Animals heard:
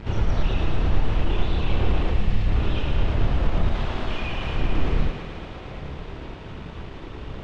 Red-eyed Vireo, Winter Wren